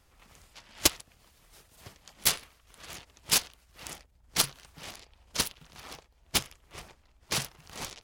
These are various sounds of a large bag of Scrabble pieces.
wood, shaking, bones